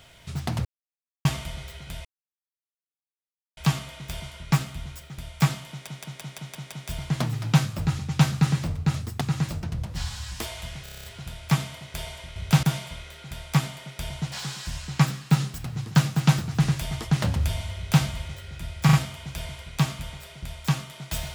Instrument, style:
drum kit, rock